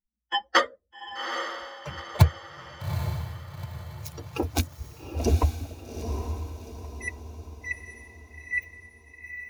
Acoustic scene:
kitchen